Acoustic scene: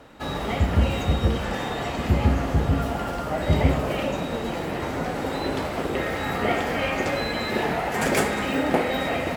subway station